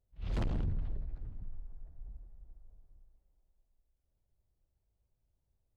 Cinematic Woosh SFX-014
Cinematic Woosh effect,is perfect for cinematic uses,video games.
Effects recorded from the field.
Recording gear-Zoom h6 and Microphone - RØDE NTG5
REAPER DAW - audio processing
sweep, stinger, hit, sound, riser, deep, trailer, logo, effect, tension, industrial, indent, reveal, swoosh, impact, boom, movement, sub, game, metal, gameplay, cinematic, thud, implosion, transition, video, explosion, bass